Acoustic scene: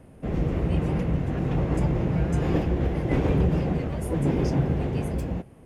subway